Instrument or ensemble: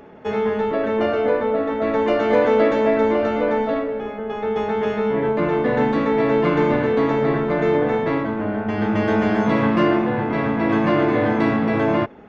solo piano